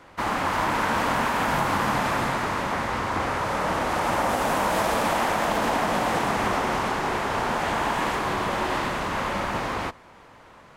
FreW.ROCKR
Traffic on freeway recorded from the station, Rockridge
bart, freeway, metro, road, rockridge, station, traffic, usa